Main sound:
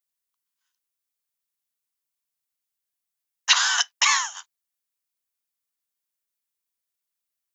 cough